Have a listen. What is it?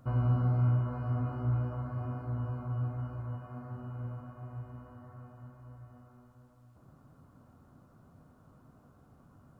Big Bell 3
Tweaked percussion and cymbal sounds combined with synths and effects.
Bells, Oneshot, Percussion, Sound-Effect